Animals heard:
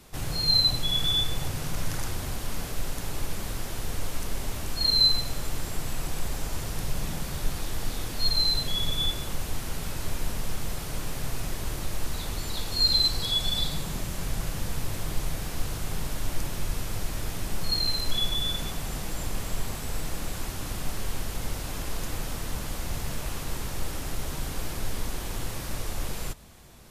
Black-capped Chickadee, Golden-crowned Kinglet, Ovenbird